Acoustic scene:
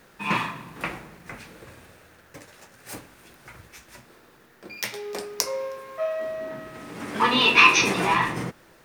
elevator